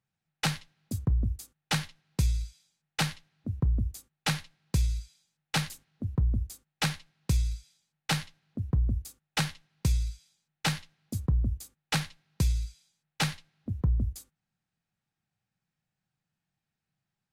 Hip Hop Drum Loop 24
Great for Hip Hop music producers.
beat, drum, hip-hop, loop, sample, sound-pack